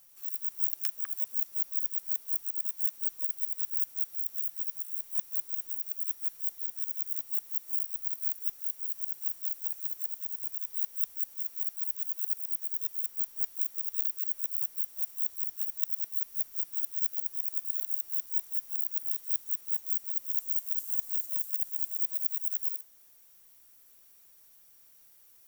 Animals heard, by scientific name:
Metrioptera saussuriana